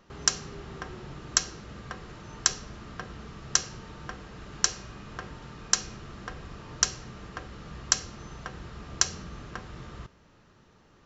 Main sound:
valve